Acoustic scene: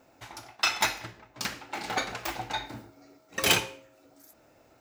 kitchen